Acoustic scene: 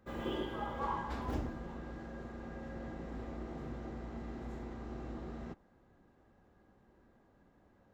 subway